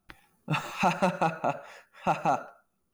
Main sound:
laughter